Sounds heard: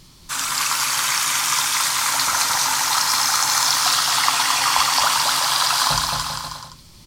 running water